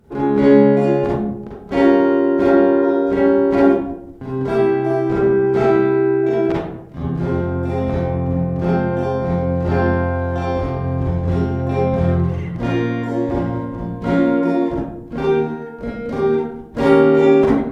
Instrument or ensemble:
acoustic guitar